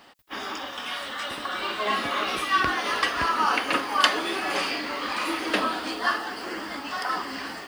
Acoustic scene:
restaurant